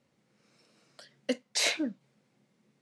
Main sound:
sneeze